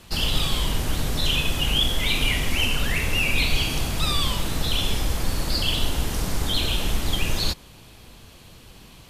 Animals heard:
Black-and-white Warbler, Red-eyed Vireo, Rose-breasted Grosbeak, Yellow-bellied Sapsucker